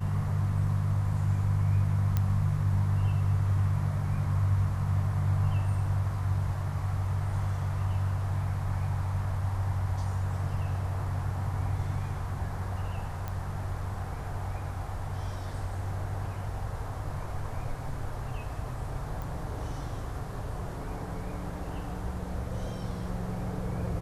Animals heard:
Baltimore Oriole, Gray Catbird, Tufted Titmouse